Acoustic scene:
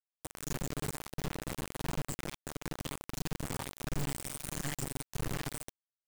bus